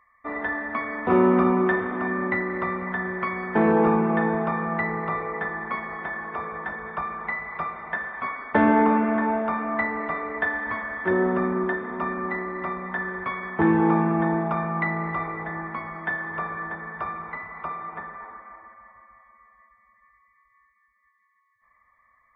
A long piano loop I played on my Casio synth. This is a barely adjusted recording with a record-tapeish chorus already added in the synth.
Loop’s length is to compensate imperfect tempo.
193-bpm, loop